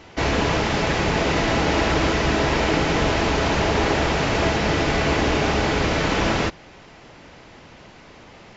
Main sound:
fan